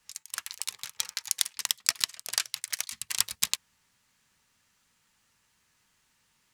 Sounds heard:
crushing